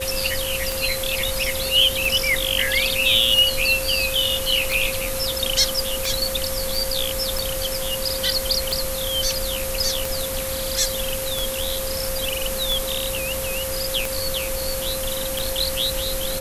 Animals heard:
Chinese Hwamei, Eurasian Skylark, Hawaii Amakihi